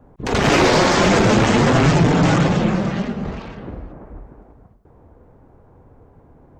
Missile firing fl
New Missile firing sound for the Shatter Worlds freelancer mod.
Made using a sonic boom and thunder